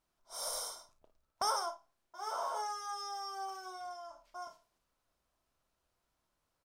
rubber chicken08
A toy rubber chicken